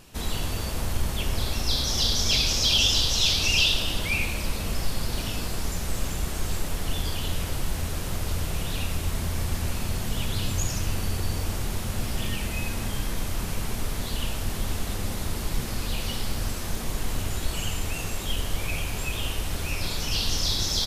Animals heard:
Black-capped Chickadee, Black-throated Green Warbler, Blackburnian Warbler, Ovenbird, Red-eyed Vireo, Scarlet Tanager